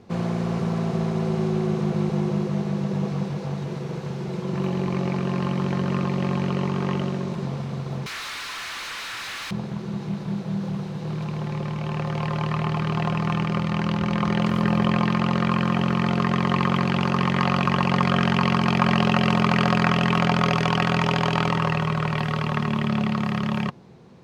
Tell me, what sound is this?
Thailand tuk tuk motorcycle taxi on board engine driving various stop start from exhaust left side on mic right side off mic
tuk, field-recording, motorcycle, taxi, exhaust